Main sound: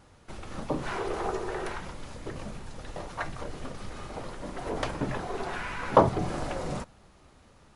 sheep or goat bleat